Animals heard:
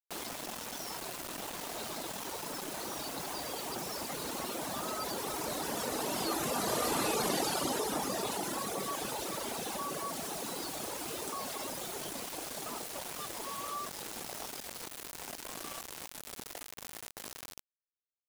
Canada Goose, Red-winged Blackbird